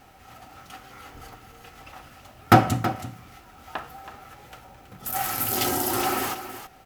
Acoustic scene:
kitchen